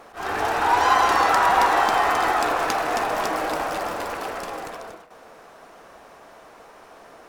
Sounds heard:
crowd, human group actions